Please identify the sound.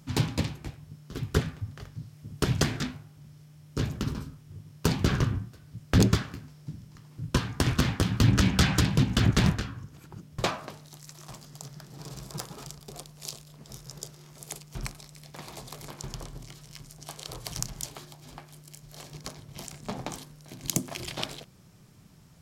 bomp baloon
An inflated balloon toy attached to a rubber band that is bumped around. I tie it off at the beginning, and untie it at the end, letting the air escape so it flies across the room.
Recorded with a Canon GL-2 internal microphone.
unprocessed, repetitions, request, toy, balloon, bounce, ball, toys, thump, bump